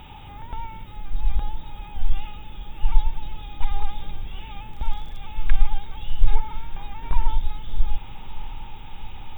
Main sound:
mosquito